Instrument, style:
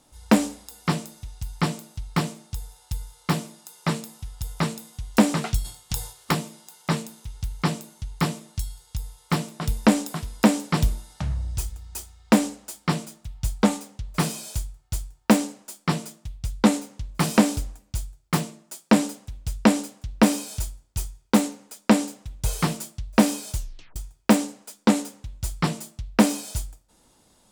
drum kit, funk